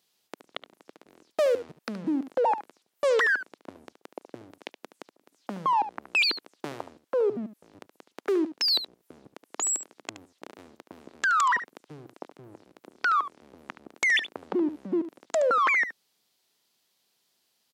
MS10-rhythmic toms clicks
Korg MS04 modulating a MS10.
MS04, analog, Korg, synthesizer